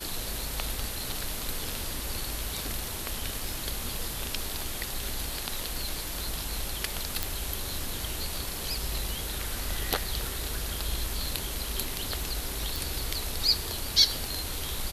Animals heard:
Eurasian Skylark, Hawaii Amakihi